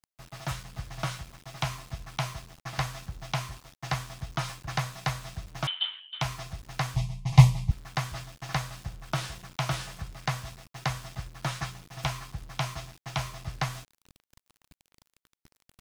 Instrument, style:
drum kit, neworleans